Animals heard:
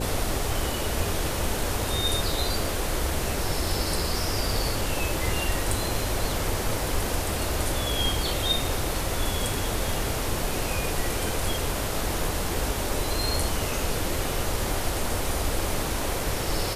Hermit Thrush, Orange-crowned Warbler